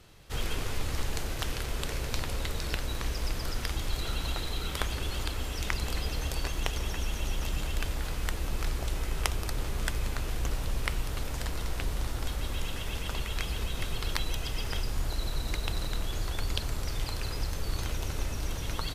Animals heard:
American Crow, Eastern Wood pewee, Red-breasted Nuthatch, White-breasted Nuthatch, Winter Wren